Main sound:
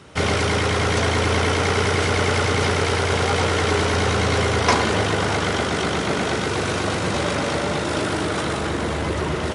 truck